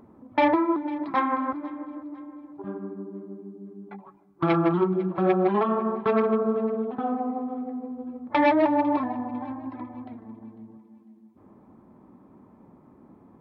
Rotary for rotate
Rotary style of effect with a simple laid back style of lick. Probably good to divide up and for a background piece. Different segments throughout the piece with some changes to the overall vine.
back, chill, delay, effects, electric, guitar, laid, moody, reverb, rotary, rotate, spooky, vibes